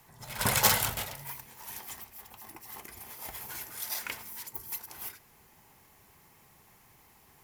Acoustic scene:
kitchen